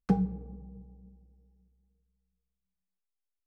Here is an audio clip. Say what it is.
Tweaked percussion and cymbal sounds combined with synths and effects.
Wood, Deep, Percussion, Oneshot, Log